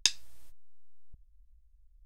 single stick hit maxed
Just a single hit maximized. Zildjian drum sticks that came with Rock Band. Recorded through a Digitech RP 100. Reverb used.
domain, drum, drum-sticks, processed, public, stick, sticks